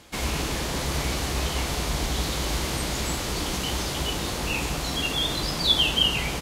more than 5 minutes of calm suburban environment with traffic background, wind in the trees, birds, city train, ambulance siren and aircraft.